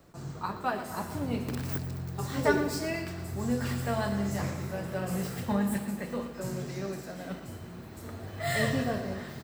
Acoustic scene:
cafe